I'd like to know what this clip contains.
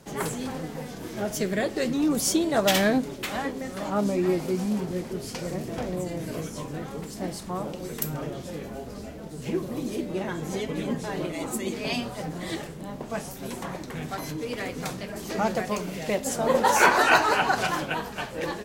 crowd int small medium room blood clinic office quebecois voices Verdun, Montreal, Canada
clinic, int, medium, quebecois, room